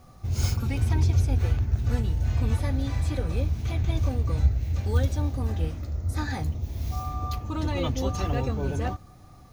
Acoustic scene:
car